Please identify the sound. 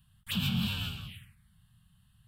Effects recorded from the field of the ZOOM H6 recorder,and microphone Oktava MK-012-01,and then processed.
abstract, cinematic, dark, futuristic, game, glitch, hit, metal, metalic, morph, moves, noise, opening, rise, Sci-fi, stinger, swoosh, transition, woosh